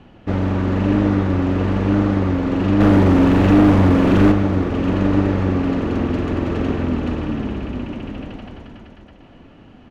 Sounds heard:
engine